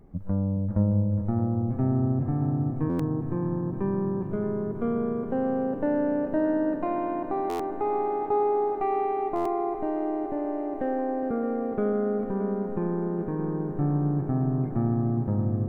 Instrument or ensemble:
electric guitar